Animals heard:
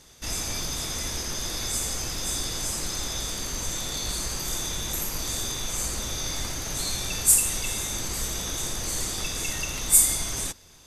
Hauxwell's Thrush